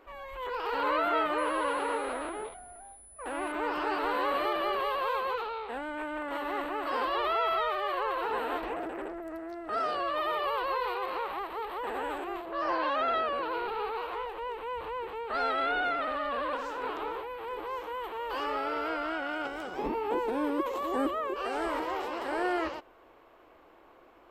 9 little ones
Our neighbors got 9 labrador retrievers yesterday, and this is what they sound like.
I think they sound more like dolphins than dogs..